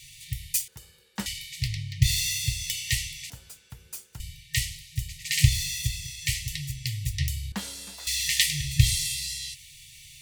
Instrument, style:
drum kit, pop